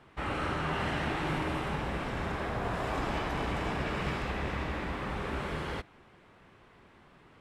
morning street noises at Dnipropetrovs'k
city, street-noise, morning, street, traffic